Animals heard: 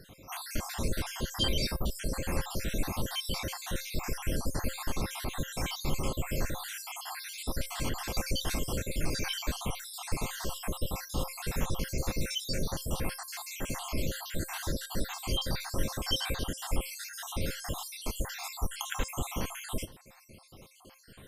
Blue Jay